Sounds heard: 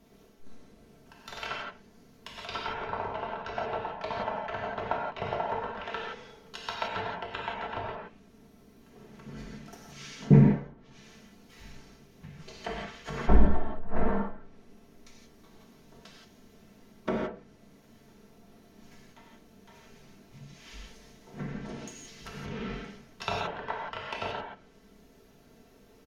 keyboard typing, window open close